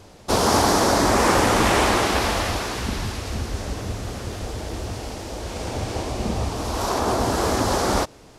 EndlessOcean-VeniceBeach-Loop
Venice Beach, California. The Pacific Ocean shortly before sundown. This sound can seamlessly loop. This was recorded in mono very close to the water with a dynamic microphone. See my other EndlessOcean file for waves more distant.
splashes, surf, sea, coast, ambient, ocean, shore, loop, nature, birds, seagulls, crest, waves, relaxing, sand, beach, mellow, spray, water, rumble, crashing